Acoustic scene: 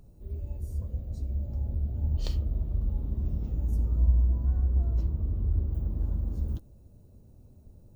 car